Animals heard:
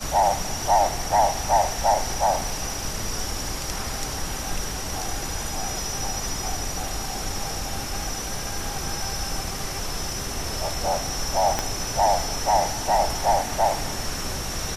Hartlaub's Turaco